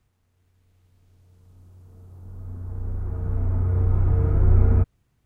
Scary Tension Buildup 02
Creepy, Horror, Jumpscare, Scary, Sfx, Spooky, Suspense, Tense, Tension